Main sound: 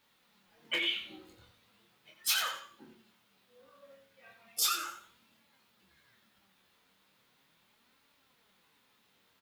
sneeze